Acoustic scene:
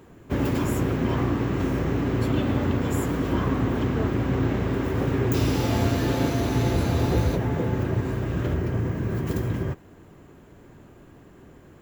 subway